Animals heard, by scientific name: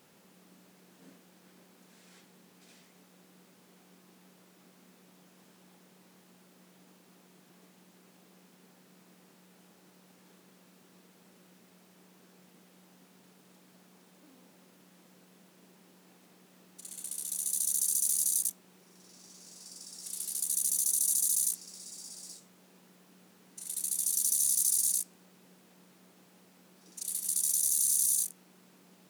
Chorthippus eisentrauti